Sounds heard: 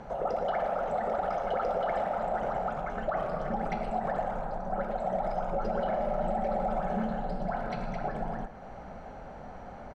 liquid